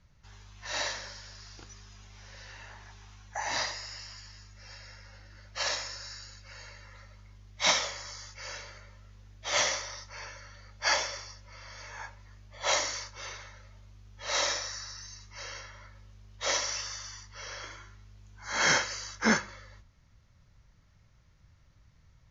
Hard Breathing / Painful
Heavy breathing. Man in pain or with a heart attack.